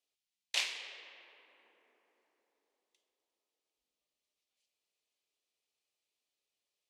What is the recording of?
In the forest real shooting with a shotgun caliber 20.
The microphones are placed about 15 meter away because of the sound level they can handle.
Microphones Line audio two CM3 and one OM1(for ambience)
Audacity + Wavelab